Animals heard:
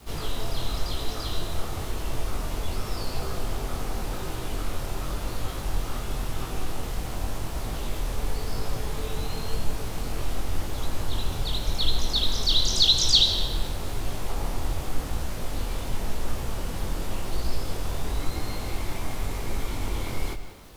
Eastern Wood pewee, Northern Flicker, Ovenbird